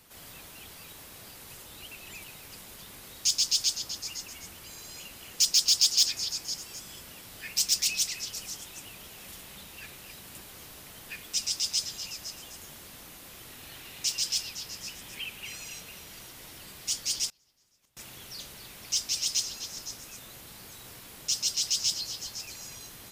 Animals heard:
Gray-backed Camaroptera, Tawny-flanked Prinia